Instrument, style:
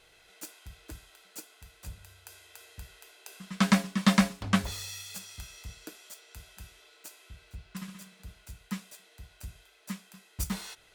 drum kit, latin